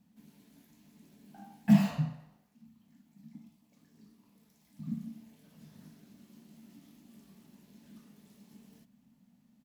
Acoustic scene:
restroom